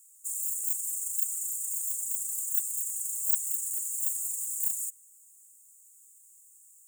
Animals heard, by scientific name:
Pholidoptera griseoaptera